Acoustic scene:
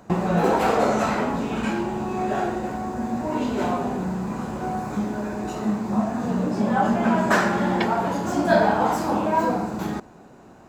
restaurant